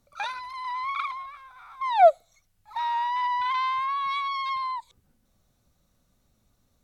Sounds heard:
squeak